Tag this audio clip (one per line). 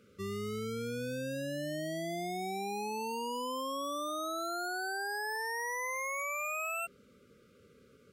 boom
buildup
mono
recording
stereo